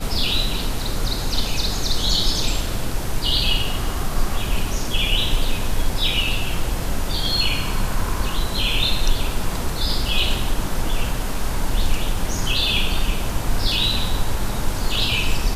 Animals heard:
Black-capped Chickadee, Black-throated Blue Warbler, Blackburnian Warbler, Ovenbird, Red-eyed Vireo